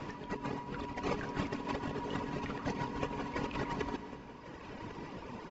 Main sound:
pump